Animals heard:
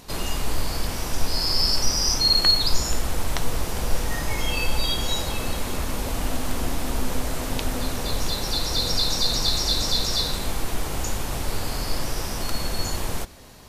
Black-throated Green Warbler, Hermit Thrush, Ovenbird